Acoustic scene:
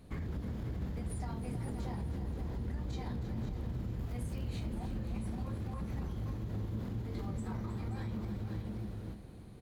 subway